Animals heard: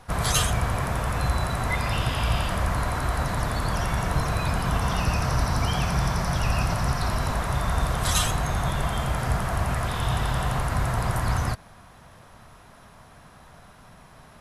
Common Grackle, Red-winged Blackbird, Swamp Sparrow, Yellow Warbler